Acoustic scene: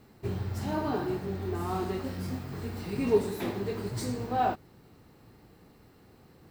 cafe